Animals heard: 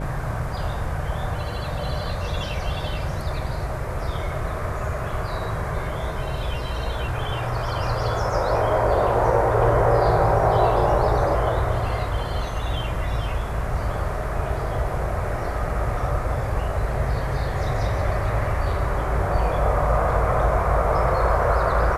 Common Yellowthroat, Gray Catbird, Veery, Yellow Warbler